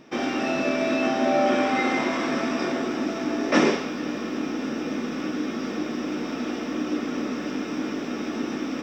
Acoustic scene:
subway